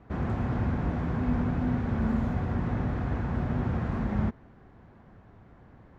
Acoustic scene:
subway